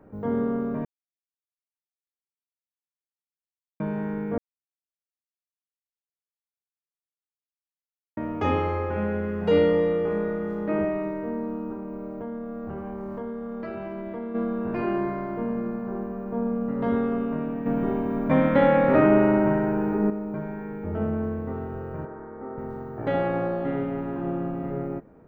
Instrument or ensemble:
solo piano